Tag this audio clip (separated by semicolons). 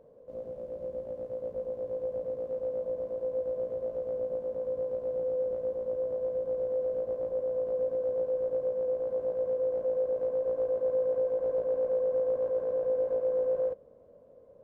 Artificial; Machine; Ambience; Buzz; analog; drone; Industrial; resonating; Noise